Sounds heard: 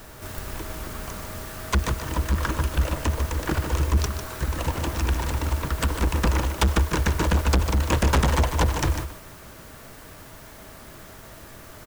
typing, domestic sounds and home sounds